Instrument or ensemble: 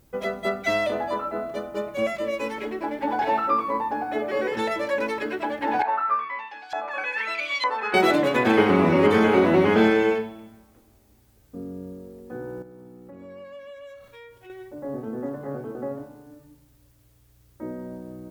accompanied violin